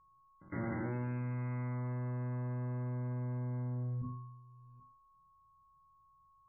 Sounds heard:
bowed string instrument, musical instrument, music